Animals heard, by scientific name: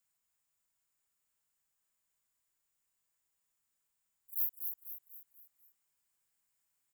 Eupholidoptera latens